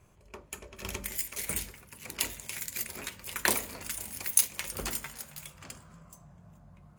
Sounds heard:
door open close, keychain